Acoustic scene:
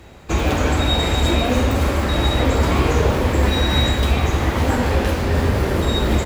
subway station